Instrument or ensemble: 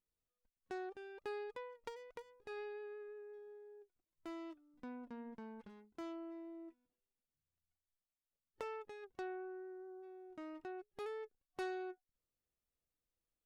acoustic guitar